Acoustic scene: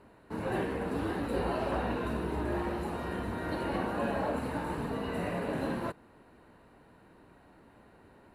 cafe